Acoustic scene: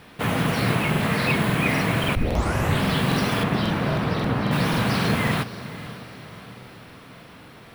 park